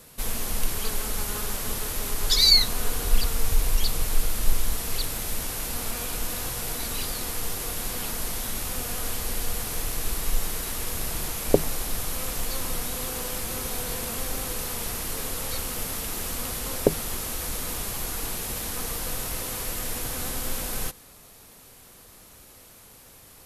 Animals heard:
Hawaii Amakihi, House Finch